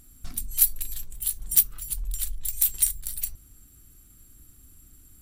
campanilla puerta
little bell on the door to anounce a new customer
door, bell, ding